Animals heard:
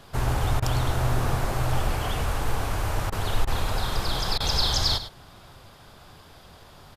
Ovenbird, Red-eyed Vireo